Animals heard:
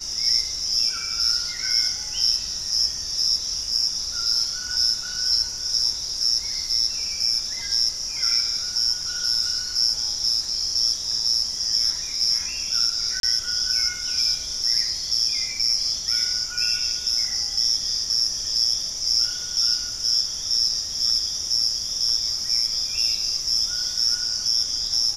Black-faced Antthrush, Gray Antbird, Hauxwell's Thrush, Piratic Flycatcher, Screaming Piha, Thrush-like Wren, White-throated Toucan, Wing-barred Piprites